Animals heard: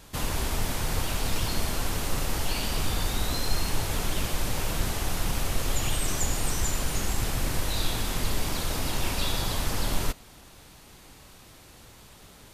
Blackburnian Warbler, Blue-headed Vireo, Eastern Wood pewee, Ovenbird, Red-eyed Vireo